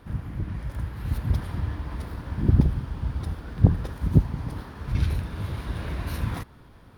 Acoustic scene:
residential area